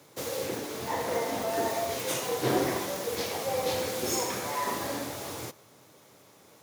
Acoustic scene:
restroom